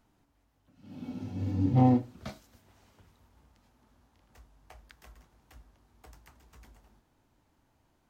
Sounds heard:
keyboard typing